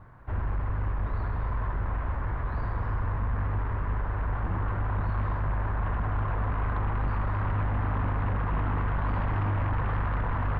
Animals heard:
Eastern Phoebe